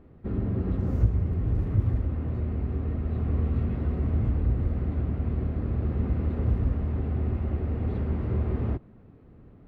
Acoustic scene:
car